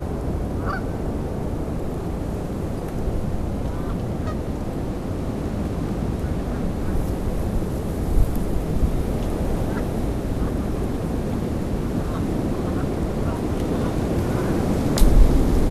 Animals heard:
Canada Goose